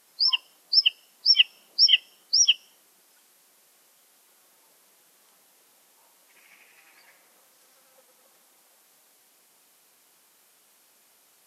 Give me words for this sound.
Two Buzzards
A mono field-recording of two Common Buzzards (Buteo buteo).One ( a juvenile I suspect)is fairly close and perched on a tree, the other is flying around and off axis most of the time. At 4:50 the bird leaves the perch and flies directly towards the mic while calling. Rode NTG-2 > FEL battery pre-amp > Zoom H2 line in.
bird, buzzard, birds, buteo-buteo, field-recording, raptor, common-buzzard, mono